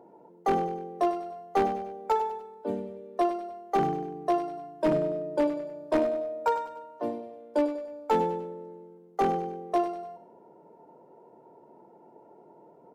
SFX for the game "In search of the fallen star". This is the song that plays in the farm section.
ambience, atmosphere, midi, music, relaxing